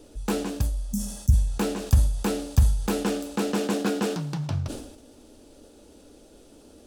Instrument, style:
drum kit, rock